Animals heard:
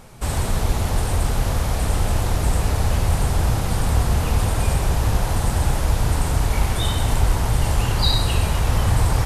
Gray Catbird